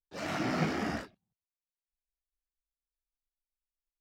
Monster roar 4
A monster roaring.
Source material recorded with either a RØDE Nt-2A or AKG D5S.
beast, creepy, growl, haunted, horror, Monster, monsters, roar, scary, scream, sfx, spooky, terror, wail, wheezing